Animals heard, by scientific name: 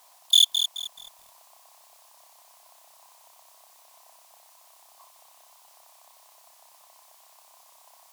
Eugryllodes pipiens